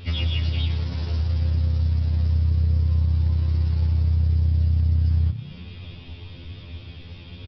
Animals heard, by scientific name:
Omocestus rufipes